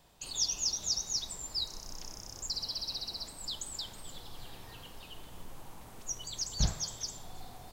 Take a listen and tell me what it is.
Sk310308 woodland voices
The sounds of a spring day at Skipwith Common, Yorkshire, England. Many birds can be heard as well as the sound of walkers and their dogs.